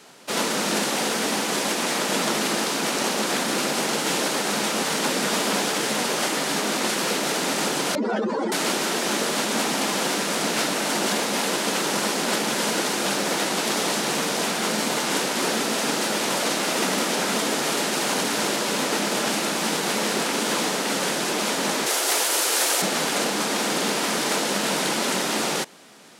Waterfall in Glacier Park, Montana, USA